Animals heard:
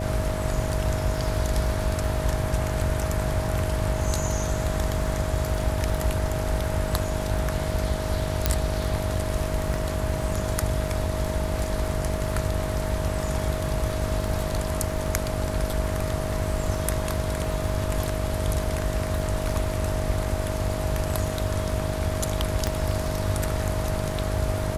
Blue-winged Warbler